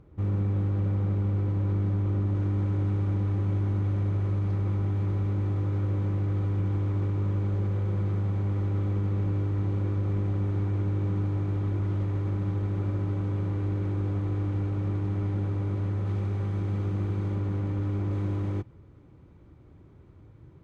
This recording is of my microwave cooking, including the ping from the timer. The sound is a low rumble as its operational for about 45 seconds then there's the microwave time ping's to mark the end of the timer.
It was recorded using the XYH-6 Microphone on my Zoom H6.
Compression and clip gain was used during post.
ZOOM-H6, Machine, Appliance, ping, Microwave, Kitchen, Hum, Household, Cooking, Beep, rumble